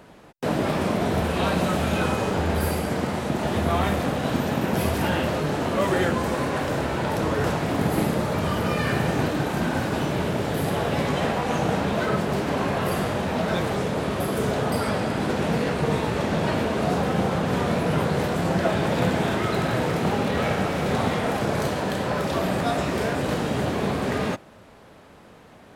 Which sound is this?
WALLA basic HALL
field, people, recording, walla